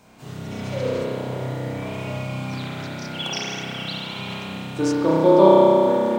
Sheep Norway RF
Field recording of Sheep, unedited, Edirol R09, u can hear as enjoying this funny company of sheep.